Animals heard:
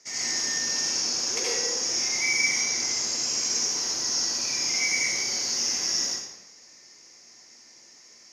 Amazonian Motmot, Hauxwell's Thrush, Spot-winged Antshrike